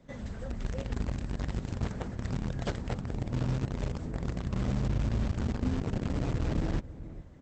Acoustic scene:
bus